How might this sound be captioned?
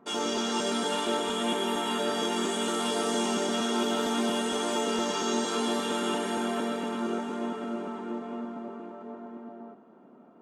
A luscious pad/atmosphere perfect for use in soundtrack/scoring, chillwave, liquid funk, dnb, house/progressive, breakbeats, trance, rnb, indie, synthpop, electro, ambient, IDM, downtempo etc.
soundscape, long, wide, progressive, atmosphere, liquid, dreamy, luscious, 130-bpm, evolving, pad, effects, 130, expansive, ambience, reverb, morphing, melodic, house